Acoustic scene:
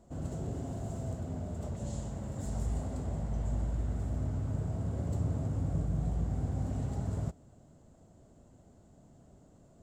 bus